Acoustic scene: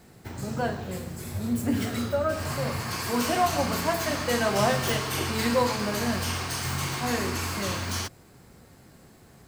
cafe